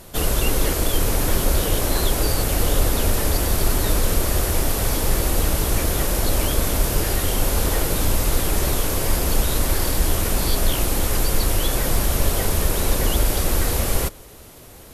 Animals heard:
Eurasian Skylark